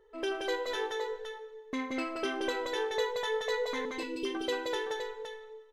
Tropical loop 1
Tropical style melody which can be looped.